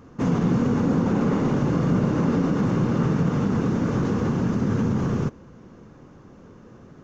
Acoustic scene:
subway